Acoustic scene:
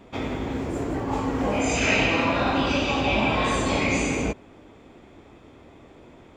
subway station